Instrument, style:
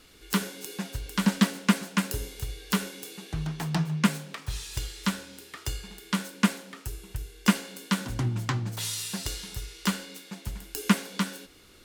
drum kit, latin